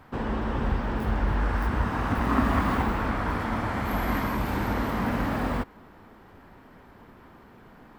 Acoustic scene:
street